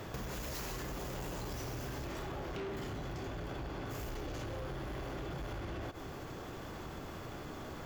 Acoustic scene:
elevator